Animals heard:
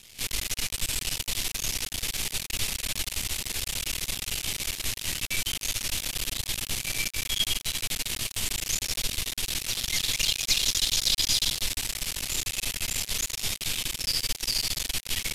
Black-capped Chickadee, Hermit Thrush, Louisiana Waterthrush, Ovenbird, Swainson's Thrush